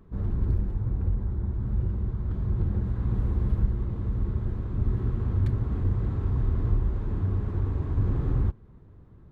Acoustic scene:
car